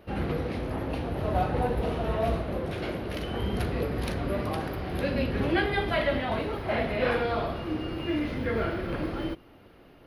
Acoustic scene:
subway station